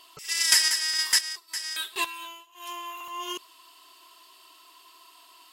Something made in waveform, originally me saying "hello" edited so heavily that I found it sorta catchy, (all traces of "hello" have been lost) so there you go.
beat, test, abstract